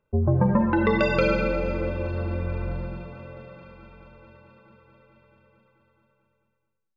ReactOS shutdown
Another more mellow sound to use when shutting down ReactOS
down, jingle, ReactOS, shut, shutdown, tune